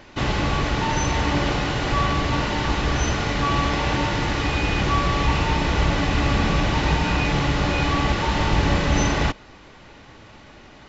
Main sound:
fan